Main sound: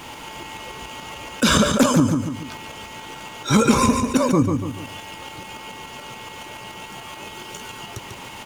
cough